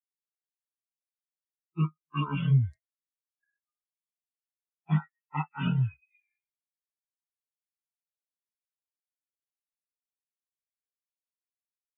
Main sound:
throat clearing